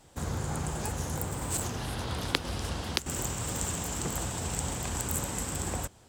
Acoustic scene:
street